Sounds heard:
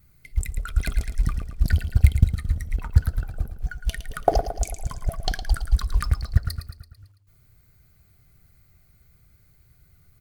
fill (with liquid), liquid